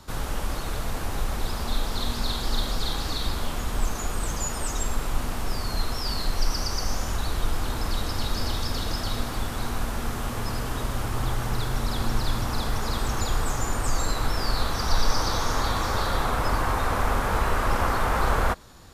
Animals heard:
Black-throated Blue Warbler, Blackburnian Warbler, Ovenbird, Red-eyed Vireo